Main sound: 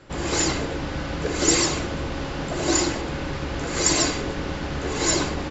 slide rail